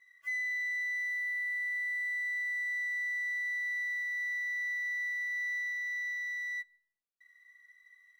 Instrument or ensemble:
flute